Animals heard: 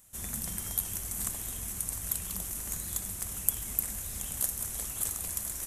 Black-capped Chickadee, Red-eyed Vireo